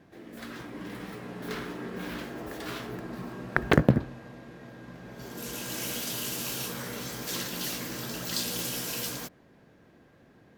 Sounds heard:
footsteps, running water